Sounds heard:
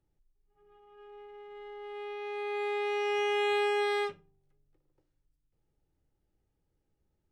bowed string instrument, musical instrument, music